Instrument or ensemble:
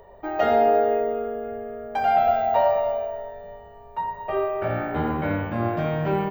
solo piano